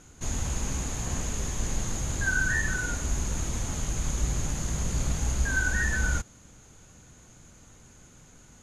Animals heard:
Long-tailed Manakin